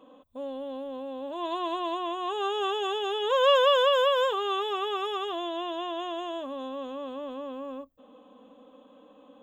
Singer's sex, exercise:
female, arpeggios